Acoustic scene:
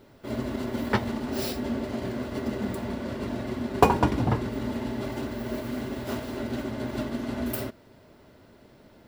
kitchen